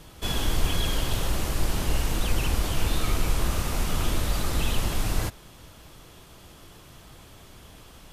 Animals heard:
Blue Jay, Red-eyed Vireo